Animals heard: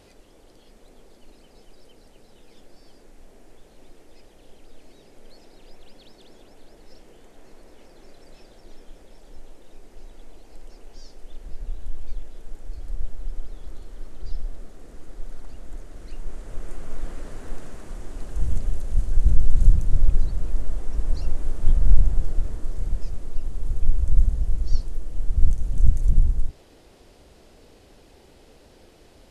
Eurasian Skylark, Hawaii Amakihi